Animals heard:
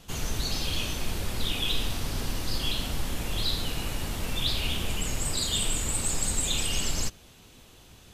Black-and-white Warbler, Black-throated Blue Warbler, Red-eyed Vireo